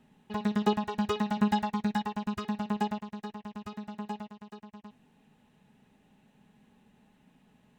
TR LOOP 0202
PSY TRANCE LOOP
trance, loop